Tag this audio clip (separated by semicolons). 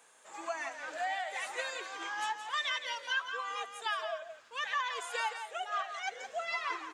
Nigeria; School; Street